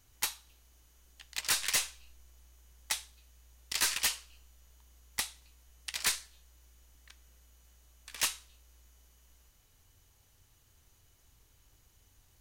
Mossberg 500 Shotgun handling
A Mossberg 500 shotgun being handled. I used a small desktop mic (not sure of the brand name, but it was pretty cheap), recording directly into my computer. Recorded in a small room. Cocking, dry-firing, etc. included on the recording. To load it, I used hulls (shells that had already been fired), that had had the ends cut off (to fit in the gun).